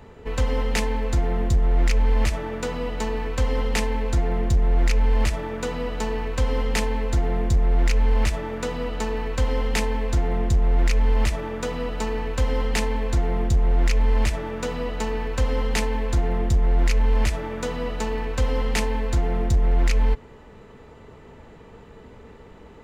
Hip-Hop Loop {Confused}
Another simple one! Hope you enjoy! Created on Fl Studio using Nexus, Gross Beat, TheBigBangTheory drum pack. 2/8/15 6:34pm
New, Music, Battle, Hip-Hop, years, Free, Fight, Drum, Loop, Beat, 2015, Fantasy, Kick, Trap, Snare, Confusing